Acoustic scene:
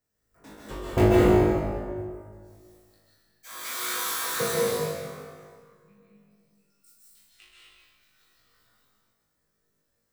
restroom